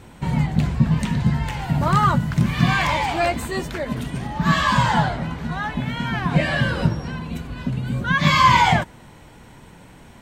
4th of July parade. Arlington Texas 2006. Sam Houston High School passes. First the cheerleaders pass, then the marching band playing "Stars and Stripes Forever" - John Philip Sousa. Mono recording. Used ECM-99, but had bad cord, so only one channel recorded to SonyMD